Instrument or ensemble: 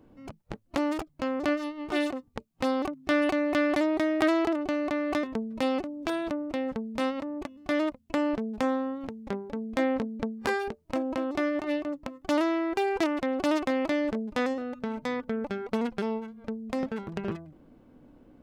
acoustic guitar